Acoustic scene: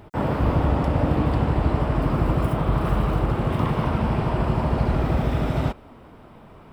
residential area